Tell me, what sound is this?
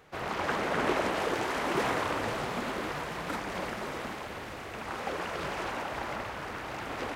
Water in Qawra, Malta
Recording of waves getting into cracks of a rocky shore at the the Mediterranean Sea, taken in Qawra, Malta (26.11.2018).
sea, seaside, shore, rocks, malta, waves, water